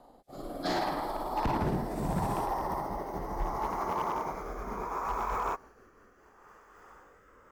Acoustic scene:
elevator